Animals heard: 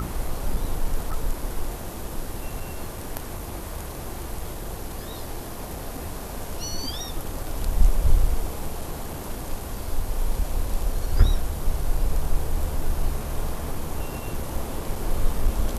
Hawaii Amakihi